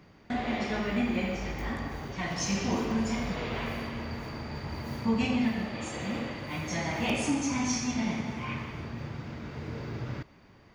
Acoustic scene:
subway station